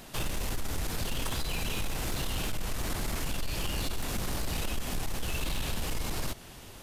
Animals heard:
Red-eyed Vireo